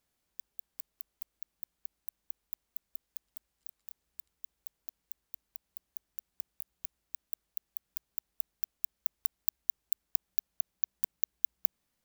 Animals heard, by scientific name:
Cyrtaspis scutata